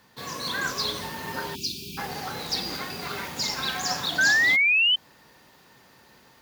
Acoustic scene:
park